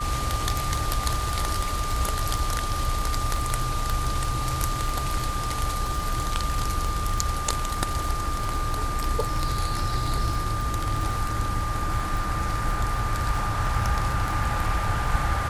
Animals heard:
Common Yellowthroat